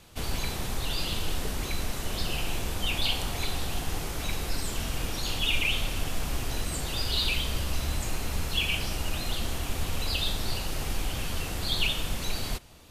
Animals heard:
American Robin, Black-capped Chickadee, Eastern Wood pewee, Red-eyed Vireo